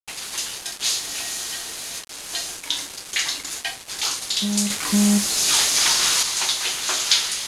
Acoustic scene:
restroom